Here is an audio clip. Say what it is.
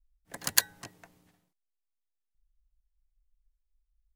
Marantz PDM201 PLAY (unpowered)
Sounds from my trusty Marantz PMD201 cassette recorder.
It wasn't powered at the time, these are just the sounds of the button action.
AKG condenser microphone M-Audio Delta AP
cassette, button, click, tape